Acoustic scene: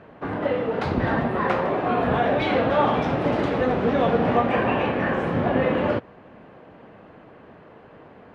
subway station